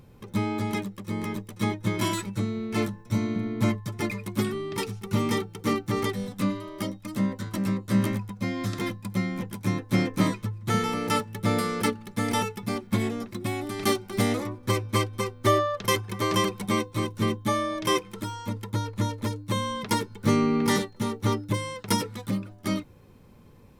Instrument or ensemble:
acoustic guitar